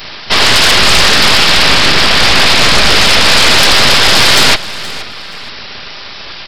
03 Lanes Island Water 2 LowBoat 48 24
Ocean water crashing on rocks on the Maine coast. Low hum of fishing boat can be heard in the background.